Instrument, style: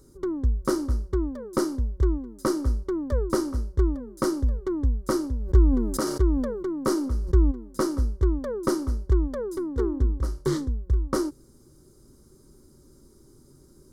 drum kit, rock